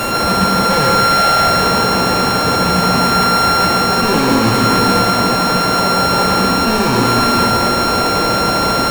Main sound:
sigh